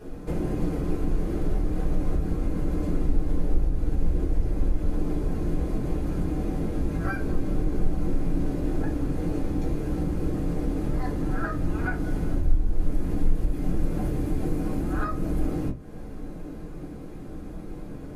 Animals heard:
Canada Goose